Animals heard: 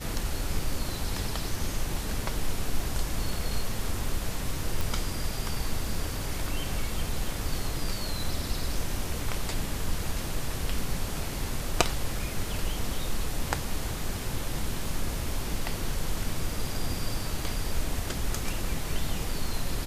Black-throated Blue Warbler, Black-throated Green Warbler, Dark-eyed Junco, Swainson's Thrush